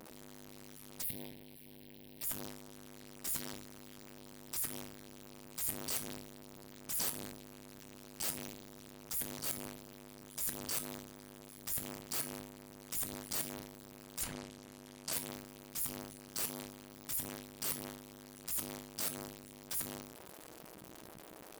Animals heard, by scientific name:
Eupholidoptera uvarovi